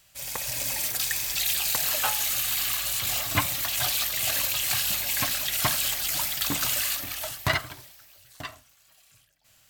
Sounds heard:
sink (filling or washing), water tap and faucet, domestic sounds and home sounds